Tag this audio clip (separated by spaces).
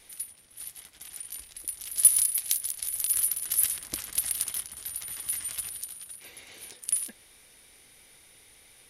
clanging rattle chains clinking rattling